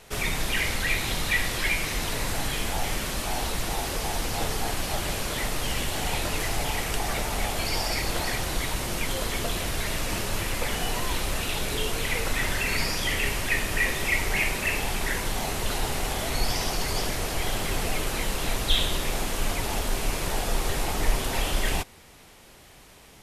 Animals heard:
Yellow-whiskered Greenbul